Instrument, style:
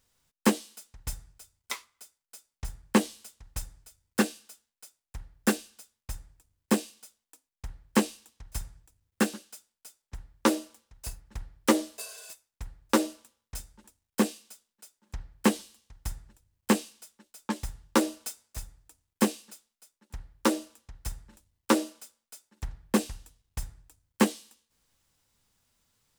drum kit, soul